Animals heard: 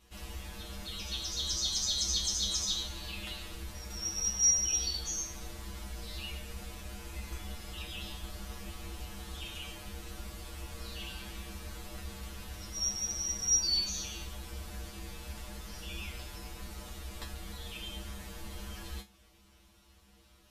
Black-throated Green Warbler, Ovenbird, Red-eyed Vireo, Wood Thrush